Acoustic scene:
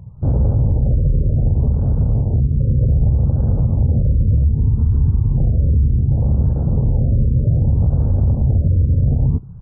car